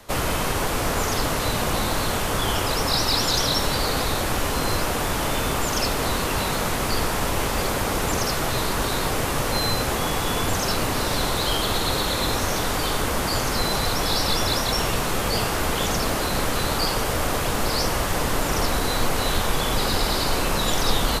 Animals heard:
Dusky Flycatcher, MacGillivray's Warbler, Mountain Chickadee, Red-breasted Nuthatch, Spotted Towhee